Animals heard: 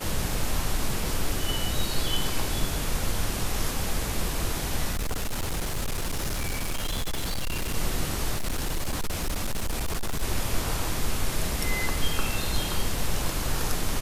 Hermit Thrush